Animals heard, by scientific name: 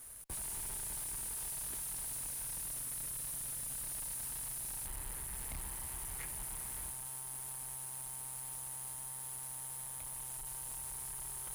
Okanagana tristis